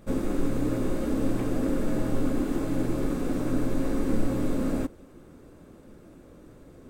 Fluoresent Light Hum and Refrigerator
This is a recording of an office refrigerator in a room with fluorescent lights. It was recorded with a Sennheiser ME66 and a Tascam DR-60D.
fluorescent, fluorescent-light, fridge, hum, light, lights, refrigerator